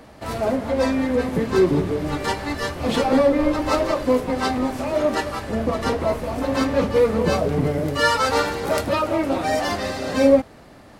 Sao Paulo Liberdade Forro 2014 10 12
Accordion player on a sidewalk of the Japanese quarter Liberdade, Sao Paulo, Brazil. He plays and sings a popular tune of the interior region of north-eastern Brazil, the so-called sertão, using a sound system with a strong echo effect. In the background one can hear the traffic sound of a big city, pedestrians walking by and talking.
xaxado, traffic, streetmusic, brasil, Sao-Paulo, forro, arrasta-pe, sanfona, nordeste, brazil, liberdade, city, people, town, street, accordion, field-recording, baiao, sidewalk, xote